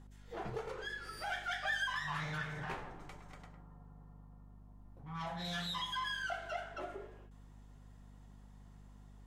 Opening and closing a creaky oven door. Recorded with AT4021 mics into a modified Marantz PMD661.